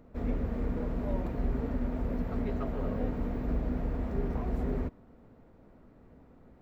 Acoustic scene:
bus